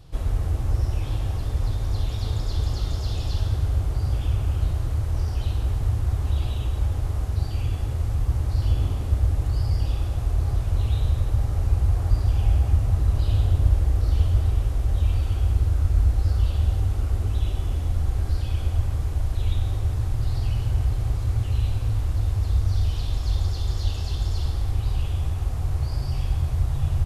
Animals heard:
Ovenbird, Red-eyed Vireo